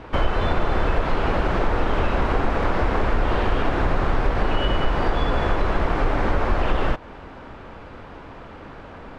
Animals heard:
Hermit Thrush, Red-eyed Vireo